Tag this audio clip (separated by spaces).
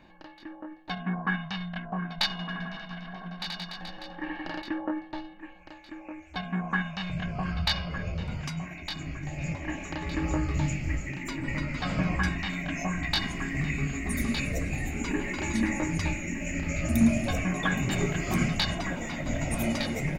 sound voice Stick fx Air drumstick delight looping muzak Schizoid Noise tambour